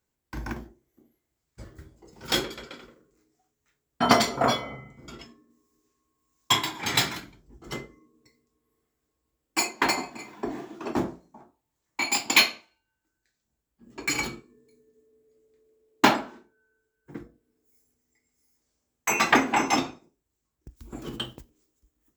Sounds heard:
cutlery dishes